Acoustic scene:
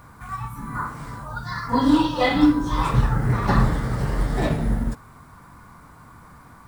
elevator